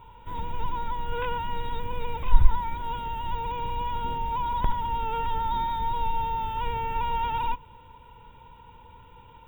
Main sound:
mosquito